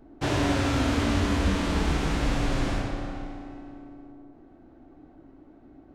Large Machine Shutdown
Neat little thing that I accidentally made when messing with the triple oscillator in LMMS.